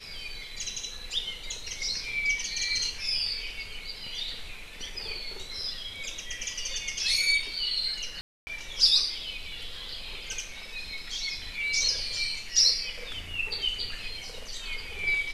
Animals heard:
Apapane, Hawaii Akepa, Hawaii Creeper, Iiwi, Warbling White-eye